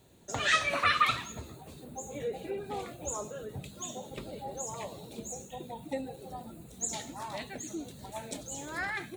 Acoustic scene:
park